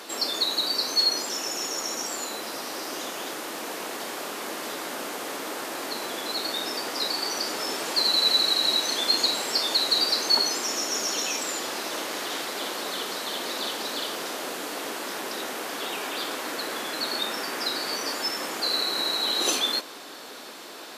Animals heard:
Black-throated Blue Warbler, Ovenbird, Winter Wren